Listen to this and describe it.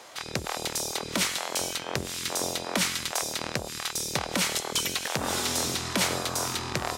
A small chunk of my newest Dub Stuff in perfect Loop Format.